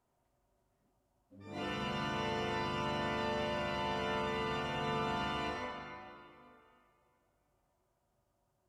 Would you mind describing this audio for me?
we just randomly pressed muliple keys at the same time, big european church organ